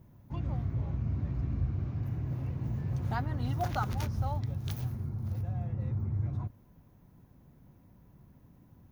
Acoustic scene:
car